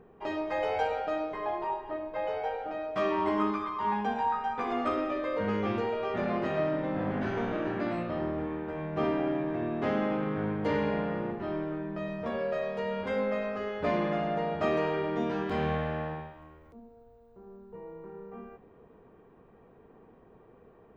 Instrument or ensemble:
solo piano